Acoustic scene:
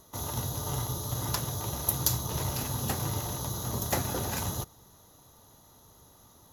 kitchen